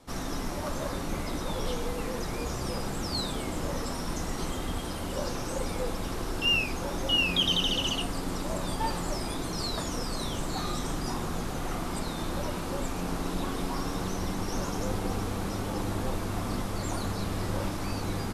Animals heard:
Golden-faced Tyrannulet, Rufous-collared Sparrow